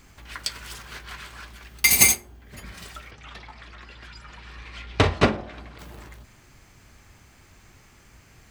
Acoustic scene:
kitchen